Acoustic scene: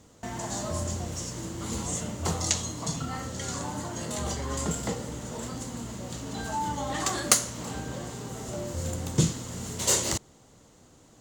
cafe